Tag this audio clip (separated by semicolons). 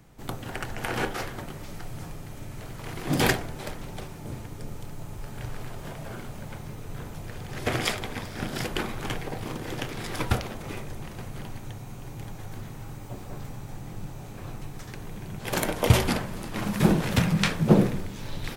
cage; design; hay; metal; moving; Sound